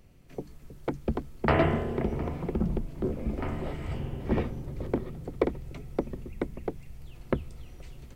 Contact mic on a door with a spring